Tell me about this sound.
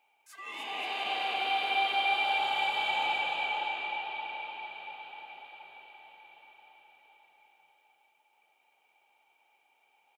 3. of 4 Monster Screams (Dry and with Reverb)
Monster Scream 3 WET